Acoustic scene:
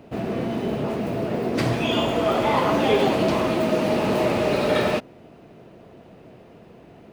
subway station